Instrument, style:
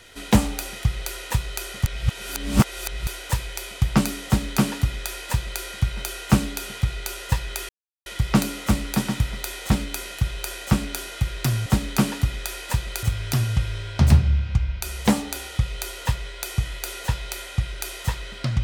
drum kit, dance